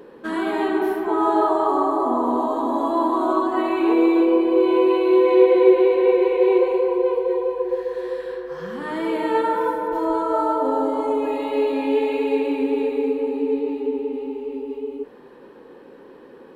A vocal clip (2nd chorus, alternate end) from my song "falling", describing how I view death.
Recorded in Ardour with the UA4FX interface and the the t.bone sct 2000 mic.
Please note: squeaky/screechy sound heard in online stream is not in the downloadable version.